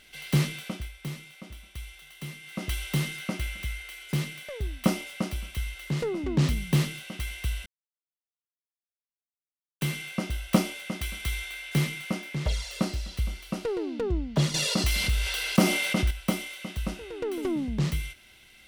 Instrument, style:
drum kit, middleeastern